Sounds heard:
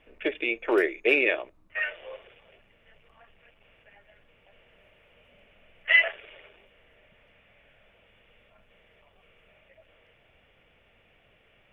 telephone, alarm